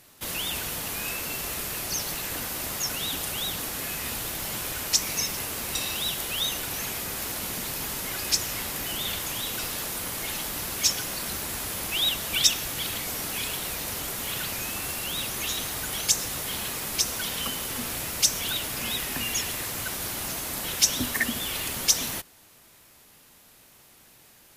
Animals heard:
Green-winged Pytilia, Red-backed Scrub-Robin